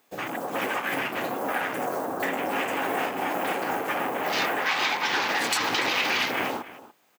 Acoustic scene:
kitchen